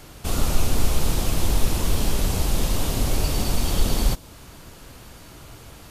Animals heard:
American Crow, Dark-eyed Junco